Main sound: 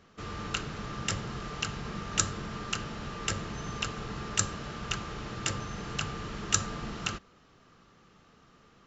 valve